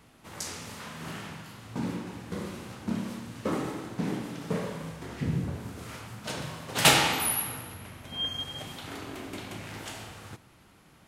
Walking Down Stairs
cold, stairs, steps